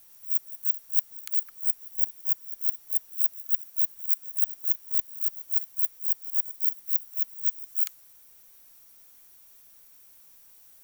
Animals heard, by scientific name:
Metrioptera saussuriana